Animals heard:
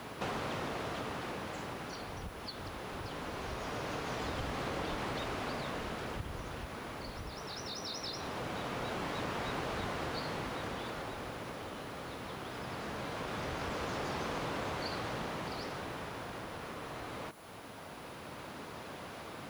Dusky Flycatcher, MacGillivray's Warbler